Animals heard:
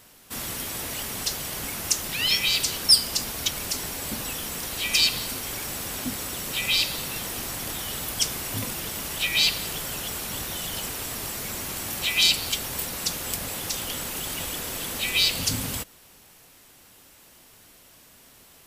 Fork-tailed Drongo, Gray-backed Camaroptera, Lesser Masked-Weaver, Red-headed Weaver